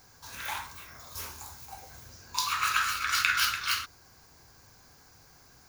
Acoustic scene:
restroom